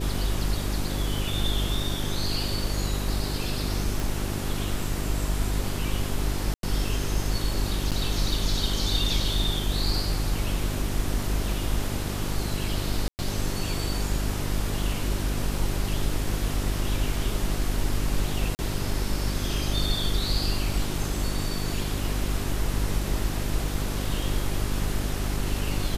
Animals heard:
Black-throated Blue Warbler, Black-throated Green Warbler, Blackburnian Warbler, Ovenbird, Red-eyed Vireo